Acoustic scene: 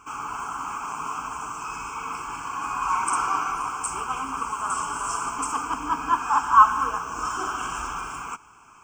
subway station